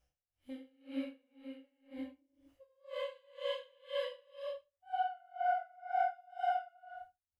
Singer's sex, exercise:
female, long tones